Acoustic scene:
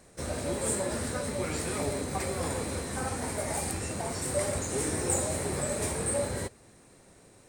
subway station